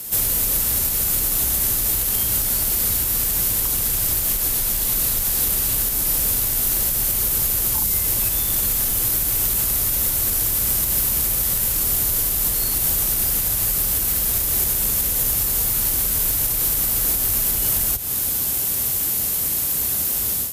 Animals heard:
Hermit Thrush, Ovenbird